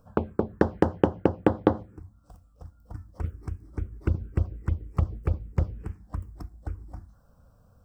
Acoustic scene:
kitchen